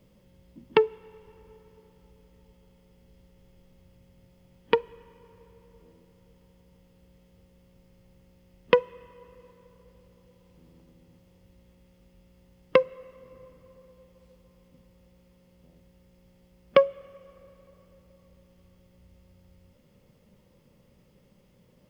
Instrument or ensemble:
electric guitar